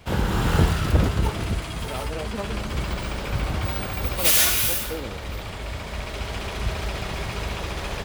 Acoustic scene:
street